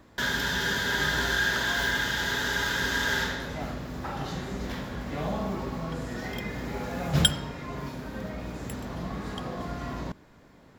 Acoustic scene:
cafe